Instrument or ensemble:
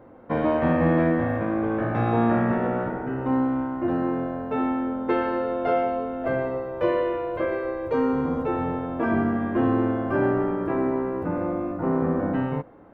solo piano